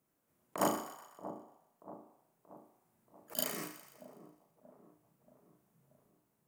Cereal bowl, pick up, put down on countertop table
Picking up and putting down a cereal bowl on a wooden table
counter, countertop, down, cereal